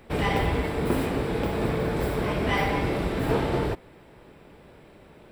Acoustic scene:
subway station